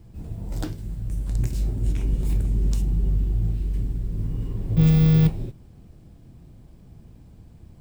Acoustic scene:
elevator